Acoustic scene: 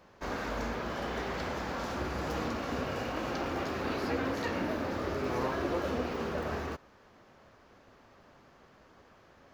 crowded indoor